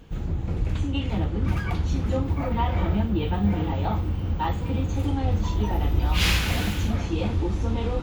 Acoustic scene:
bus